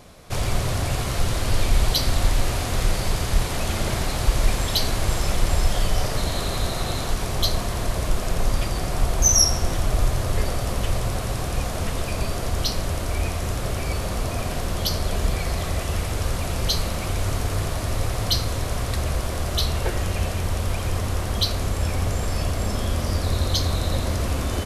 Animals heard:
Red-winged Blackbird